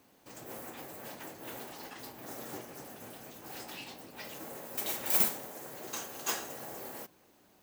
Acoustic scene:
kitchen